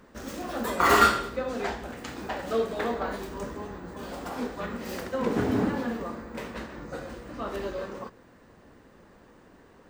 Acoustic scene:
cafe